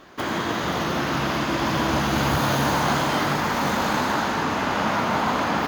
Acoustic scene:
street